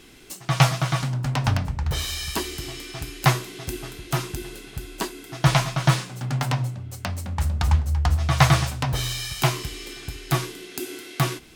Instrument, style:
drum kit, rock